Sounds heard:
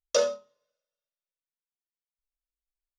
cowbell, bell